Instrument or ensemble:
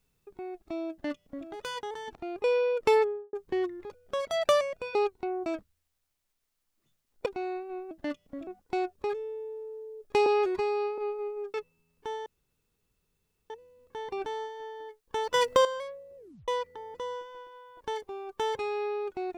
acoustic guitar